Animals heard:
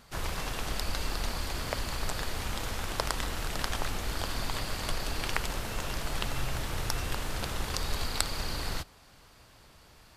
Pine Warbler, Red-breasted Nuthatch